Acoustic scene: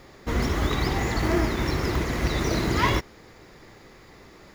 residential area